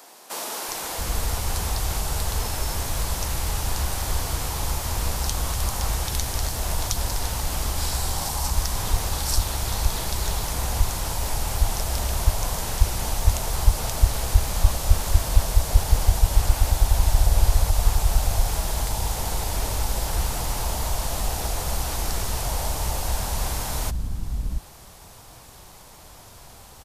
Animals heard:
Ovenbird